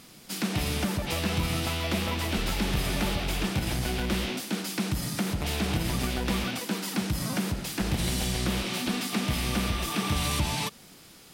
Chiptuned ROck Music
Trailer music for a school project